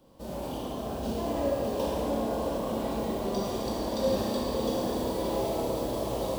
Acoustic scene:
restaurant